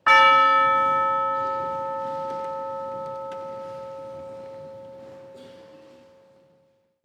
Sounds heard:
percussion, musical instrument, music